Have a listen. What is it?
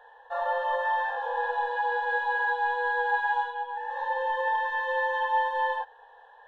Women Choir
I Played a simple cadence phrase with choir sound. First Women, then added men tenor and men base, then together all in one pack. Done in Music studio.
cathedral, choir, women, women-choir